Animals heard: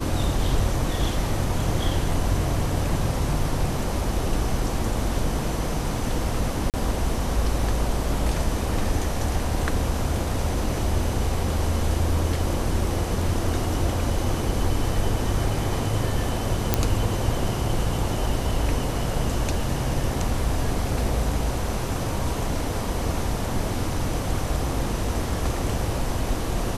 Boat-billed Flycatcher